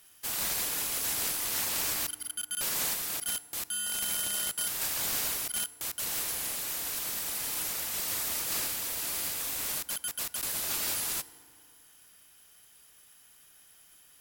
Bad com link sound
A standard distorted communication link with static dips in sound.
communication, frequency, interference, link, noise, radio, signal, static